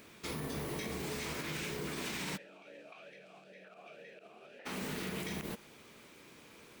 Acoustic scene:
elevator